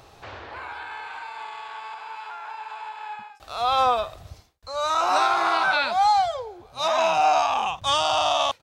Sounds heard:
screaming, human voice